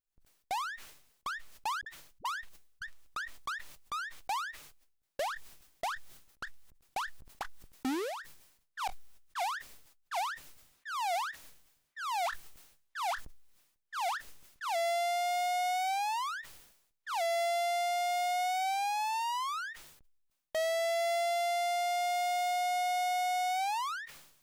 cartoon bounce synth pitch bend
Pitch bend sounds recorded on an analog mono synthesizer to simulate jump 'round' sounds in classic video games and animations.